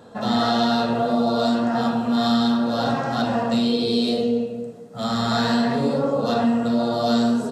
Thai Buddhist Monk Chant
field-recording of a Thai Buddhist prayer. Recorded on iPhone 6 and post-processed with Ozone 4. Contains male and female voices.